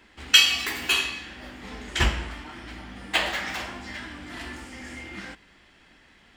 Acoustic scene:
cafe